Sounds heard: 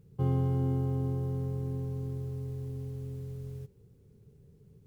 strum, guitar, plucked string instrument, musical instrument, music